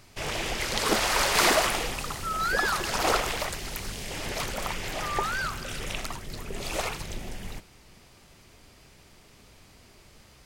Tropical Island
Recorded on the beach of Athuruga, Maldives with boats chugging past and an Asian Koel occasionally calling in the background.
sea, shore, waves, gentle, asian, coast, maldives, nature, field-recording, coastal, ocean, tropical, surf, call, island, water, seaside, sand, beach, bird, wave, koel